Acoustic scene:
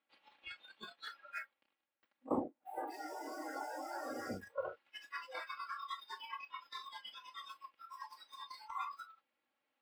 restroom